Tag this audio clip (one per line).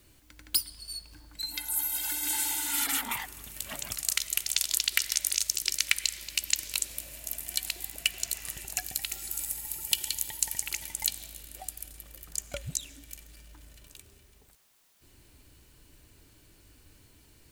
CZ
Czech
Pansk
Panska